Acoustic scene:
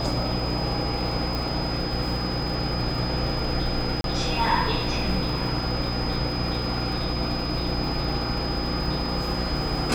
elevator